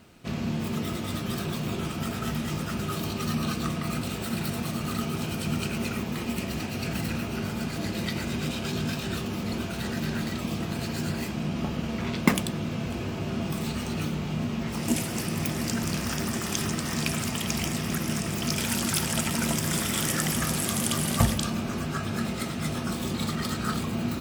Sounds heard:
running water